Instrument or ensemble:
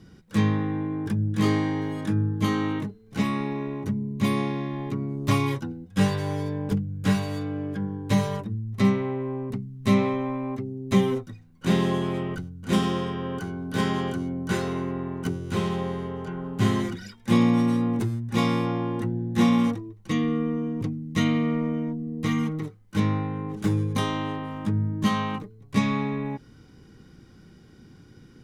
acoustic guitar